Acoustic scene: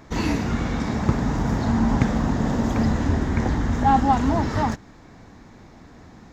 residential area